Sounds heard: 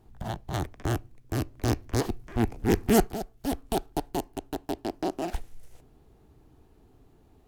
squeak